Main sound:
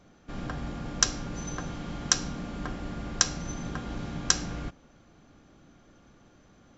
valve